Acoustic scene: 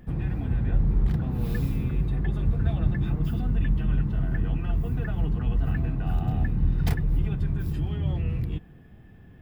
car